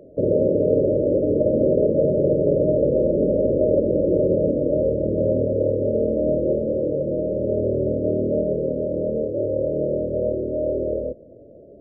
drone-like soundscape, nice to use as a sub-layer for dark atmospheres.This was created in MAX/MSP in a study of noise-processings.